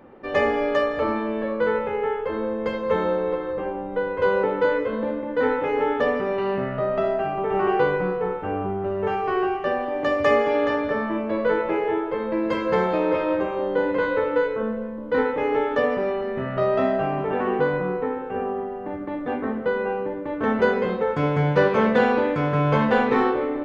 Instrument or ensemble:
solo piano